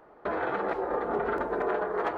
foosball loop sound effect
the ball of the foosball, it loops fine